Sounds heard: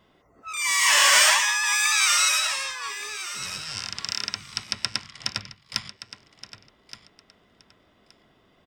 squeak, door, domestic sounds and home sounds